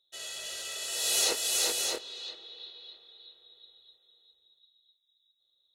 EFX sound created by Grokmusic on his Studios with Yamaha MX49
one-shot, drums, cymbals